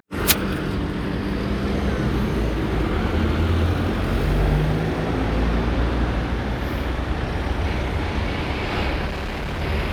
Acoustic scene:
street